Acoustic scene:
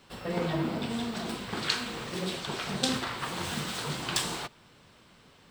crowded indoor